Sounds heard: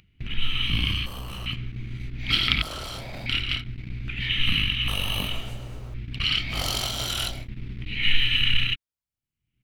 breathing, respiratory sounds